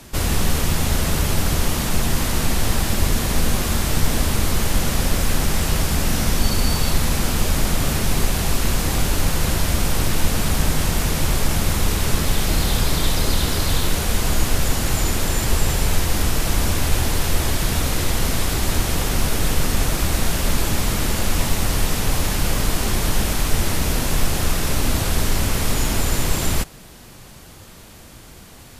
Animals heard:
Black-throated Green Warbler, Golden-crowned Kinglet, Ovenbird